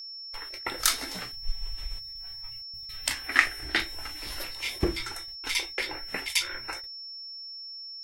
Sitting On Office Chair
Used in quite office space.
indoors, chair, human